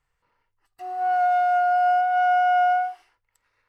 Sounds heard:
wind instrument and woodwind instrument, musical instrument, music